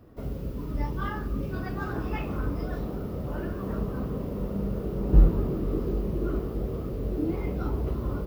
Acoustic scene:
residential area